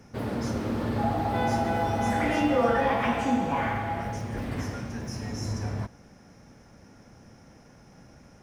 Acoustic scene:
subway station